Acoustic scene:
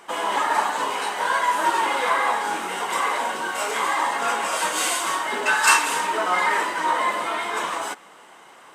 restaurant